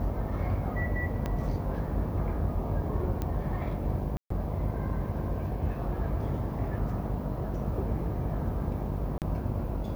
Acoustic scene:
residential area